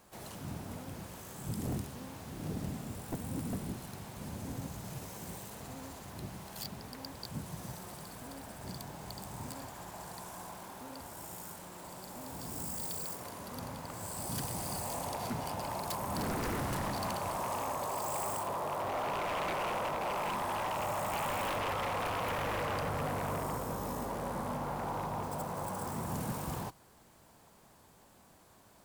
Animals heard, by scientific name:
Chorthippus yersini